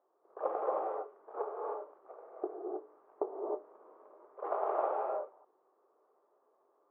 Milking the goat by hand in village